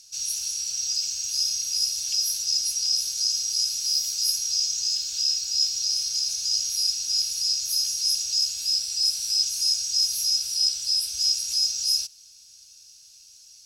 Thailand jungle night heavy crickets